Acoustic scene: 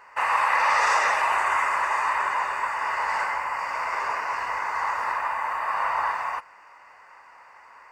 street